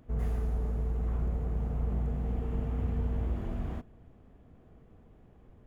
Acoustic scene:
bus